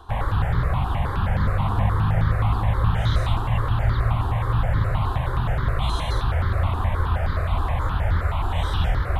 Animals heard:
American Goldfinch, Gray Catbird